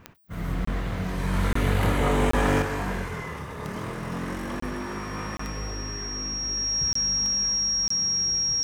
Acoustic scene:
residential area